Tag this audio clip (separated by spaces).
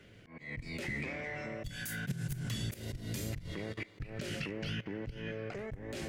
140 Backing Bass BPM Drums Guitar Jazz Loop Music Synth